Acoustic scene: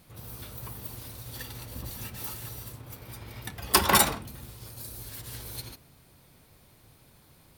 kitchen